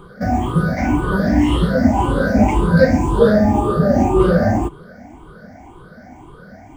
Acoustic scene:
cafe